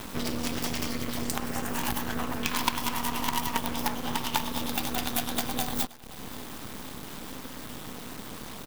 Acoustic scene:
restroom